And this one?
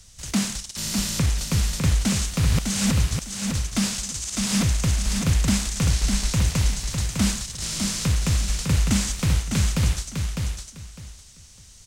Glitch Crushed Drums 140bpm
another quick glitch drumloop I made.
140, bit, bpm, crushed, fuzz, glitch, kick, noise, snare, tone